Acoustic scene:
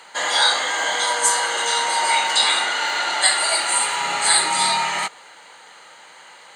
subway